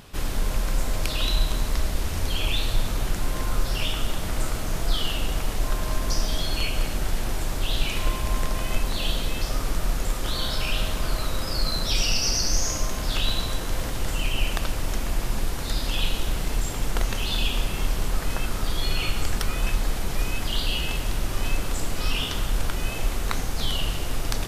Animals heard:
American Crow, Black-throated Blue Warbler, Red-breasted Nuthatch, Red-eyed Vireo